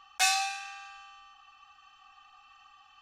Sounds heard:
gong, percussion, musical instrument, music